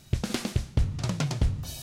Simple 1 bar rock break